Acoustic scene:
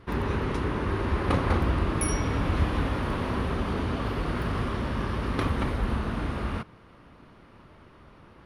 street